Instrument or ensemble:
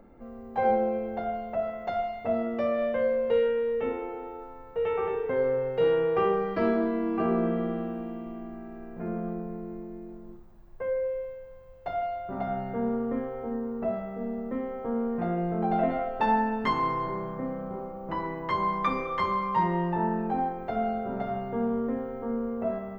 solo piano